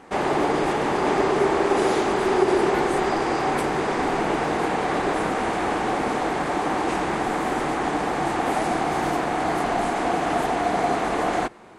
ENG: Recording sample recorder Olympus DM-3. Recorded during a trip between the four subway stations in Warsaw Arsenal, Swietokrzyska, Centrum, Politechnika. at the end of the recording you can hear noise associated with the blowing of the wind.
PL: Nagranie próbki dyktafonu DM-3 Olympus. Nagrane podczas podróży pomiędzy czterema stacjami metra w Warszawie: Arsenał, Świętokrzyska, Centrum, Politechnika. pod koniec nagrania słychać zakłócenia związane z wiejącym wiatrem